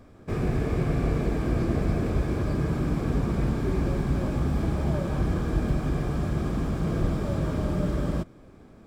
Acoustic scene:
subway